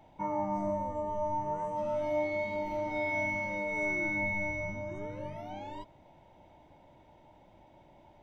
Ds.ItaloW.TrumpeterGirl.4
desperate call for Help. S.O.S.